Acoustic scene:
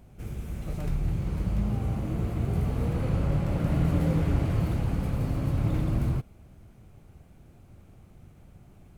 bus